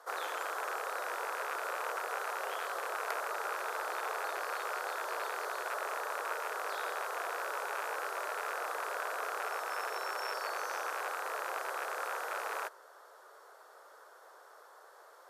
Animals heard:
Black-throated Green Warbler, Blue-headed Vireo, Ovenbird